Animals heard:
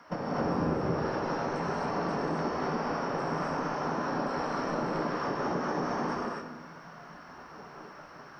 unidentified bird